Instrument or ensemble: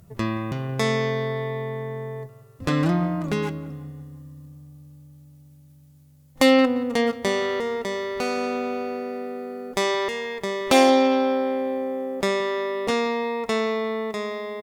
acoustic guitar